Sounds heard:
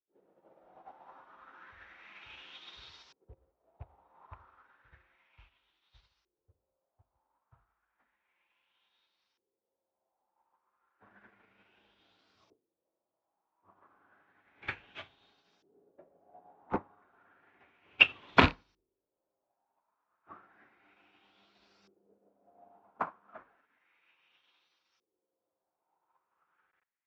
coffee machine, footsteps, vacuum cleaner, wardrobe drawer open close